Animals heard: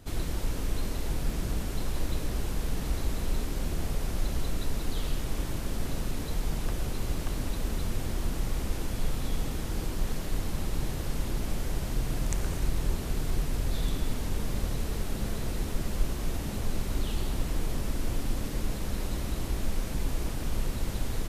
Blue-headed Vireo, Red Crossbill